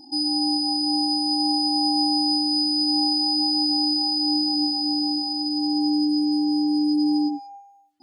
Suspense Motif
Musical motif that could be used to evoke a suspenseful moment.